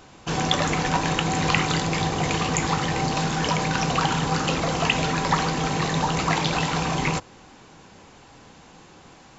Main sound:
pump